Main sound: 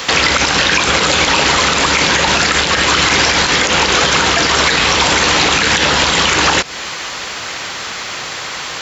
pump